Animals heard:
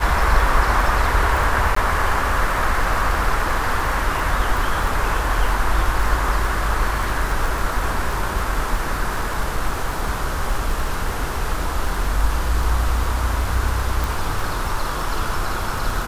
Ovenbird, Scarlet Tanager